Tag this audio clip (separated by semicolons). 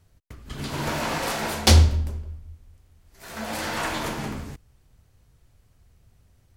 close; door; glass; open; plastic; rattle; shower; slam; slide